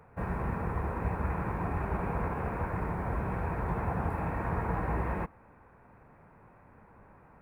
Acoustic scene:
street